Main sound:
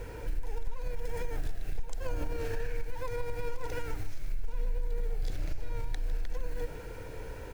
mosquito